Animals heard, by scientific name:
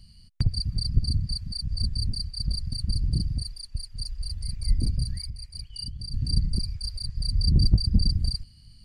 Gryllus campestris